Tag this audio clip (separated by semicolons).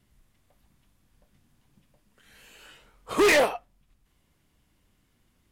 cartoony; heyah; man; short; shout